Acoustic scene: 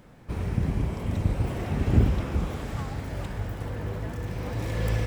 street